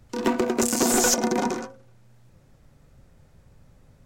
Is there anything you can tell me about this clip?
magnents bouncing on drums017
Sounds made by throwing to magnets together onto drums and in the air. Magnets thrown onto a tom tom, conga, djembe, bongos, and in to the air against themselves.
bouncing, maganent-noises, percussion